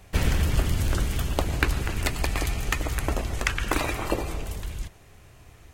Gas explosion and tunnel collapse in the mine. I created this sound for the short film "Oltreluomo".
Collapse, explosion